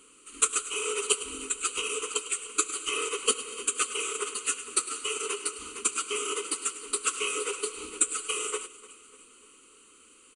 Guiro Rhythm Loop Remix 2
An instrument named Guiro on a Cuban rhythm mixed with different effect, like reverberation.
PS: This sound come from a rhythm played by a percussionist (not a drum-machine pattern).
brazil, cuba, salsa